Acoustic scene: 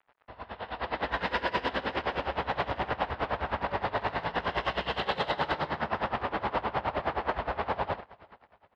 street